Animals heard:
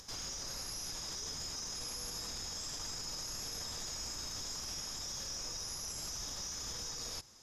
Amazonian Motmot, Speckled Chachalaca